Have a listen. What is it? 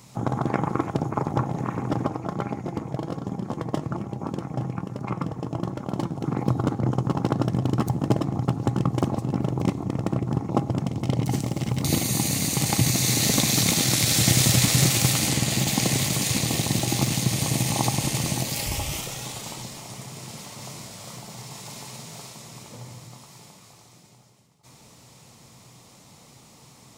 Coffeemaker making coffee and spilling it
A moka pot making coffee and spilling it
coffee, coffeemaker, coffee-pot, spill